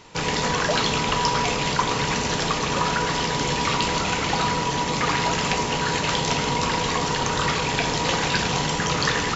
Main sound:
pump